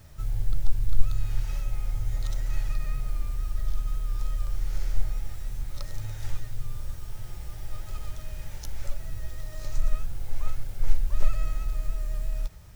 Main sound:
mosquito